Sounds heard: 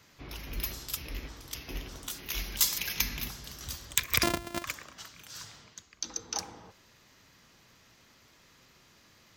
footsteps, keychain